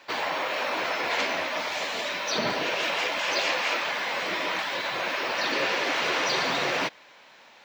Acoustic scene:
park